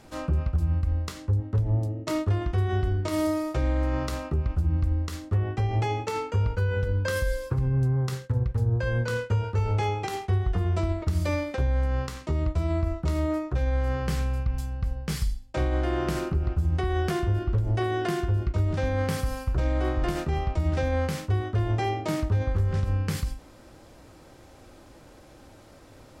Music I made in GarageBand for something called Victors Crypt.Use it if you wanna. This turned out a bit jazzy much because of the double bass and piano. Could work great in a detective-moment in a club in the 30's, crime-stuff. Hope you like it.